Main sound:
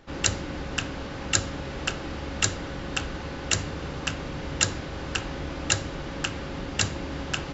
valve